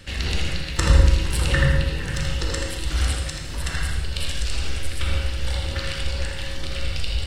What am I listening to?
In the Slimy Belly of the Machine
Using Logic, I manipulated the sound of a Chobani Flip being stirred into the ambient sound of a cavernous, slimy factory. You can hear echoing footsteps of somebody running, the mechanical thuds of machinery, and the wet sounds of slime. Original recorded with a Tascam DR-40.
factory, footstep, slime, squash, wet